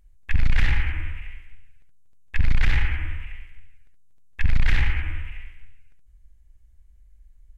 mobile suit1
game, large, machine, machinery, robotic, science-fiction, sci-fi